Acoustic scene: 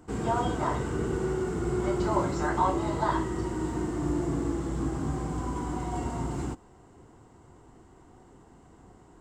subway